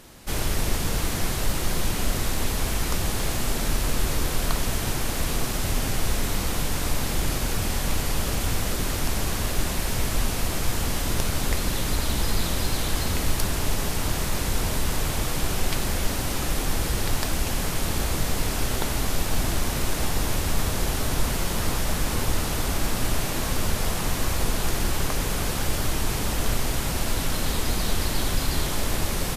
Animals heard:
Ovenbird